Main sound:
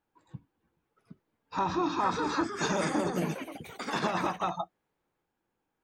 laughter